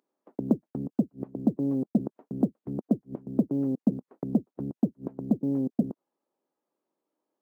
Drums loop Massive 120BPM-03
120bpm, drums, loop